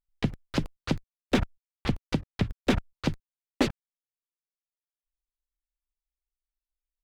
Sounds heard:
scratching (performance technique), musical instrument, music